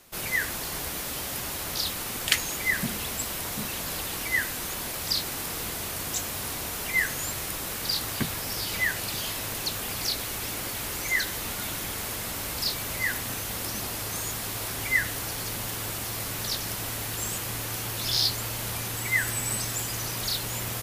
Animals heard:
African Black-headed Oriole